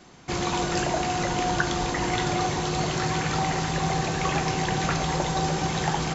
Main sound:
pump